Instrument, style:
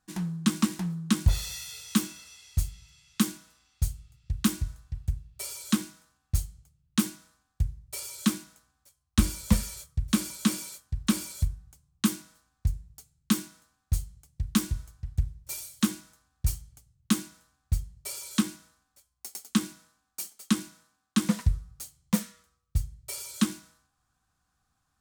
drum kit, funk